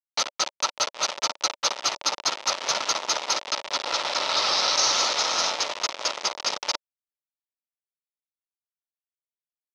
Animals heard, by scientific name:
Magicicada septendecula